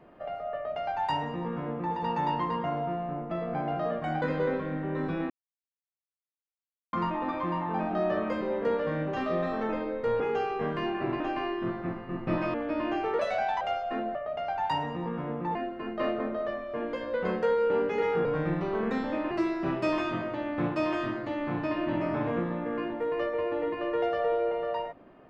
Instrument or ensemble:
solo piano